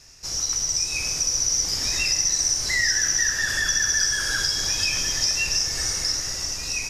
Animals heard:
Amazonian Barred-Woodcreeper, Amazonian Grosbeak, Buff-throated Woodcreeper, Grayish Mourner, Hauxwell's Thrush, Solitary Black Cacique